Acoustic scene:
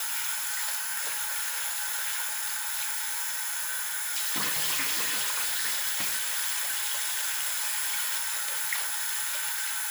restroom